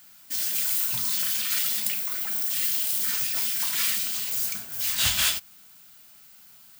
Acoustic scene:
restroom